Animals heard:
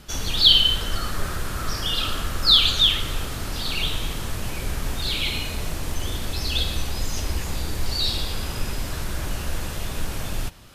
American Crow, Black-throated Green Warbler, Blue-headed Vireo, Eastern Wood pewee, Song Sparrow